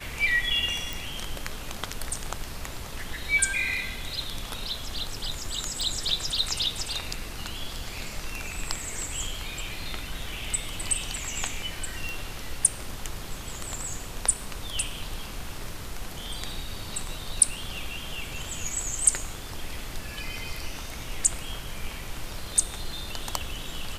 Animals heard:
Bay-breasted Warbler, Black-throated Blue Warbler, Eastern Chipmunk, Ovenbird, Rose-breasted Grosbeak, Veery, Wood Thrush